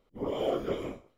A sinister low pitched voice sound effect useful for large creatures, such as demons, to make your game a more immersive experience. The sound is great for making an otherworldly evil feeling, while a character is casting a spell, or explaning stuff.
arcade, brute, deep, Demon, Devil, fantasy, game, gamedev, gamedeveloping, games, gaming, indiedev, indiegamedev, low-pitch, male, monster, RPG, sfx, Speak, Talk, troll, videogame, videogames, vocal, voice, Voices